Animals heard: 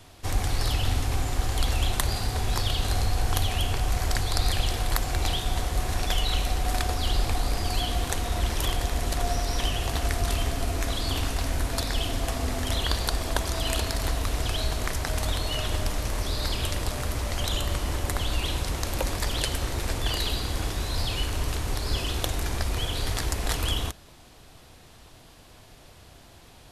Eastern Wood-Pewee, Red-eyed Vireo